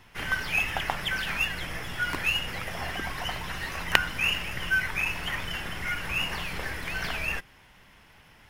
WALKING IN A CAVE
my footsteps walking in Thurston lave tube cave in Hawaii. Water dripping in the background.